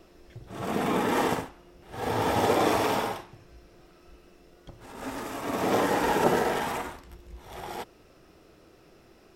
heavy glass sliding on table. Can be pitched down to simulate a large object moving like a stone.